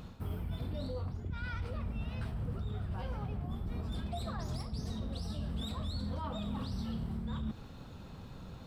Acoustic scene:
park